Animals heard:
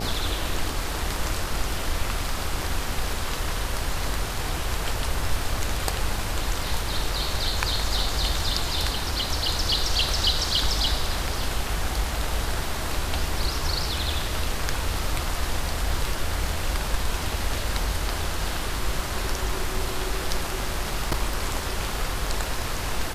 Mourning Warbler, Ovenbird